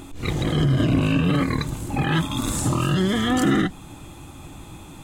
Pig Grunt 04
A pig grunts at another pig (or creature) in annoyance.
nature, animals, annoyed, farm, creature